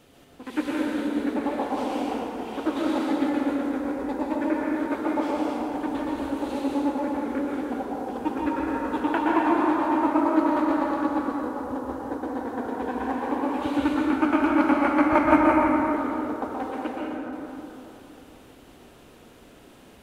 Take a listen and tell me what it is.
Recorded by cell. Sound of playing ferret.
animal, Ferret, happy, playing